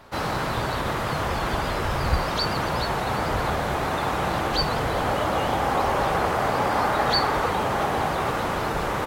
Borlum-Bay
Recording on the shores of Loch Ness at Borlum Bay in Fort Augustus. Birds song, chaffinch, swifts, wind in the trees. Quiet recording.
bird-song, field-recording, Loch-Ness, swifts, wind